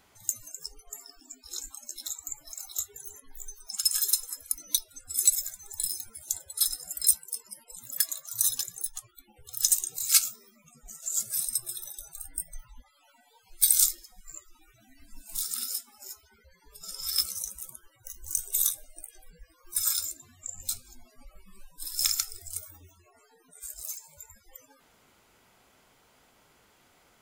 playing around with some chains